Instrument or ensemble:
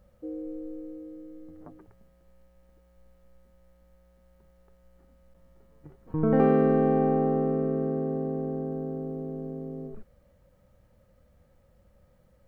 electric guitar